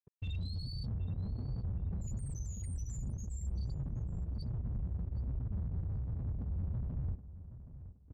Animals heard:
Blackburnian Warbler, Blue-headed Vireo, Eastern Wood pewee, Hermit Thrush